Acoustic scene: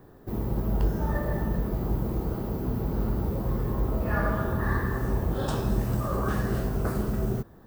elevator